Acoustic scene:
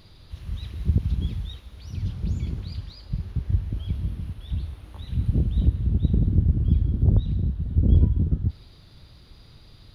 residential area